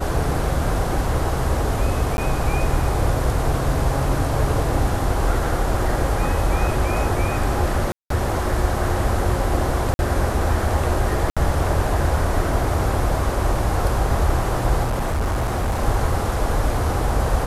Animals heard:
Tufted Titmouse